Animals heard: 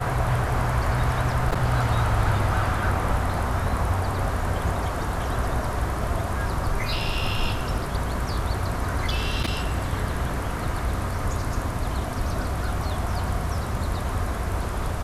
American Crow, American Goldfinch, Red-winged Blackbird